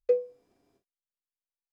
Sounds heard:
cowbell, bell